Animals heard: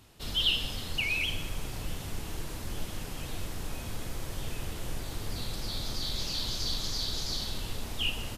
Ovenbird, Red-eyed Vireo, Scarlet Tanager